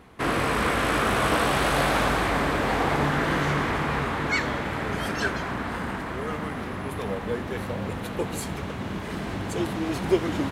Tbilisi traffic ambience and children playing
Used H2N to record children playing near the road.
26/04/2015 - Dighomi Massif, Tbilisi, Georgia.
street, tbilisi, traffic, kid